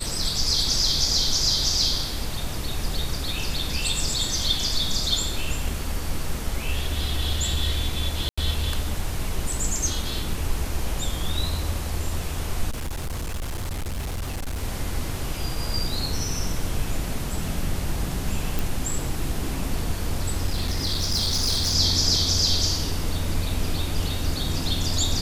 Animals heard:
Black-capped Chickadee, Black-throated Green Warbler, Eastern Wood pewee, Great Crested Flycatcher, Ovenbird